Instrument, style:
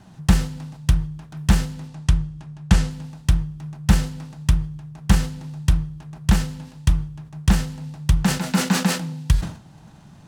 drum kit, rock